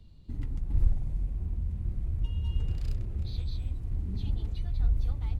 This was recorded during a taxi ride on a rainy morning in suburban Shanghai. The sound of the car's acceleration and braking, hitting bumps in the road and turning can all be made out as well as the electronic announcement from the taxi's meter. Some traffic sounds outside the closed windows can also be heard.